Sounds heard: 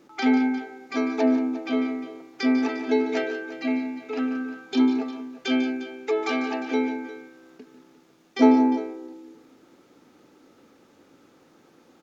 plucked string instrument, musical instrument, music